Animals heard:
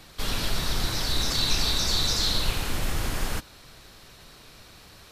Ovenbird, Red-eyed Vireo